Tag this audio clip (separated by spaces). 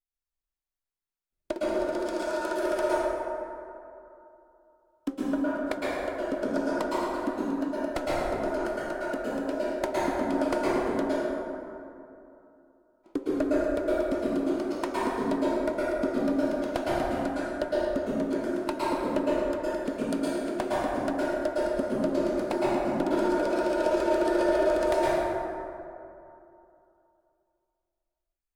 groove latin percussion